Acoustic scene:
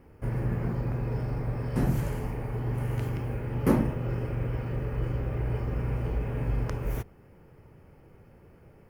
elevator